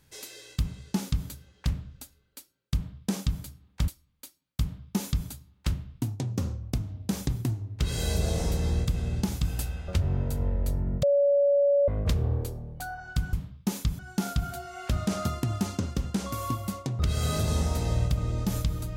Shades of pure evil
Some music I made in GarageBand for a thing called Victors Crypt!
It's a drumbeat with an eerie dark piano with brighter synth-tones coming in.
I believe it would fit anything creepy, scary, spooky, haunted, fantasy, horror, terrifying, dystopia or whatever comes to mind.
Piano, Ghost, Creepy, Atmosphere